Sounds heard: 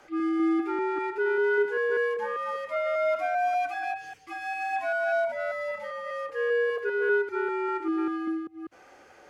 wind instrument and woodwind instrument, musical instrument, music